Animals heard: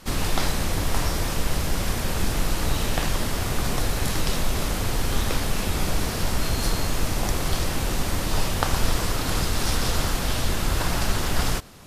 Black-throated Green Warbler